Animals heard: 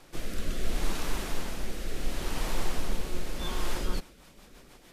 Red-eyed Vireo, Yellow-rumped Warbler